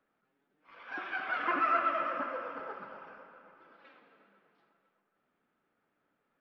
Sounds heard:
laughter, human voice